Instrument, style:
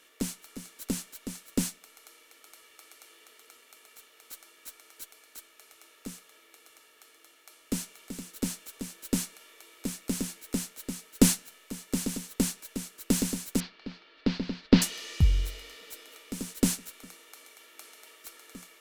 drum kit, jazz